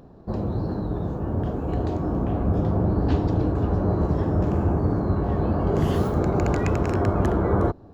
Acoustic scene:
residential area